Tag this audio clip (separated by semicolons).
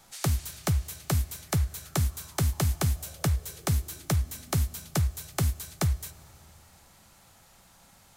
Clap; Hardcore; Hardstylez; Snare; Hard; Electric-Dance-Music; Rave; Loop; EDM; Drum-Loop; Open-HH; Dance